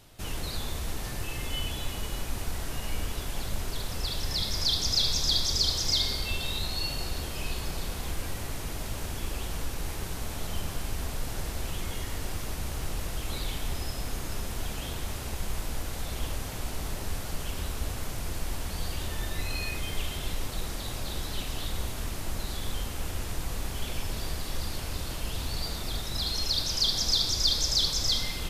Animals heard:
Blue-headed Vireo, Eastern Wood pewee, Hermit Thrush, Ovenbird